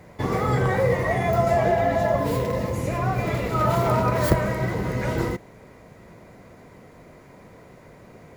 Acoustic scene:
crowded indoor